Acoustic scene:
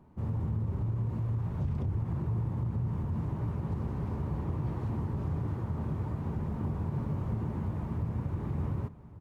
car